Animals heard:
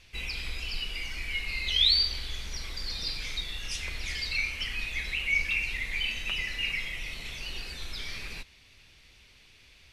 Apapane, Iiwi, Red-billed Leiothrix